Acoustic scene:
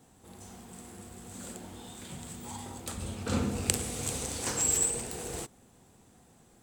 elevator